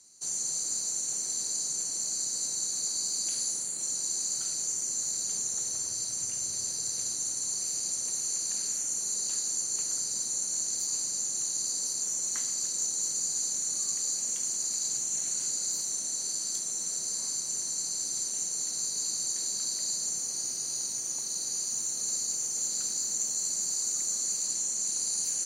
Amazon Jungle - Day
Daytime ambient rainforest recording, Reserva Nacional Tambopata, Amazon Basin, Peru
Tambopata, cicada, national-park, Reserva, River, insect, Posada-Amazonas, field-recording, Nacional, Amazon, nature-sounds, South-America, birds, tropical, bugs, forest, trees, rainforest, Andes, nature, Peru, crickets, bird-call, jungle, bird, ambient, day, insects